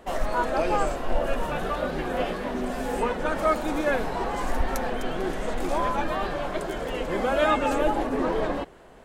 french presidential elections 2012
6 may 2012.
French presidential elections in Paris,
Place de la Bastille.
elections, paris